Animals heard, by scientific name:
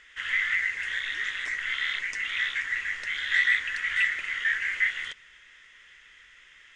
Boana bischoffi, Leptodactylus latrans, Scinax perereca